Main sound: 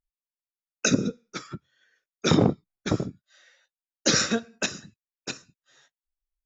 cough